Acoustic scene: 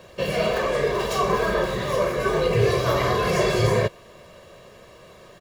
cafe